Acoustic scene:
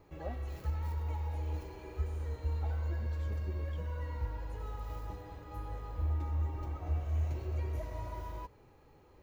car